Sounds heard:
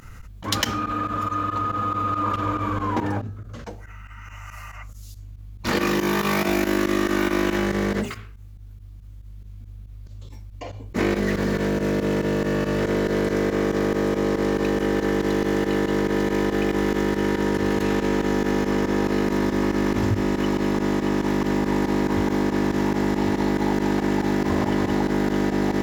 coffee machine